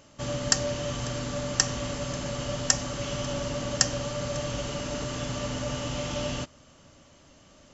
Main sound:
valve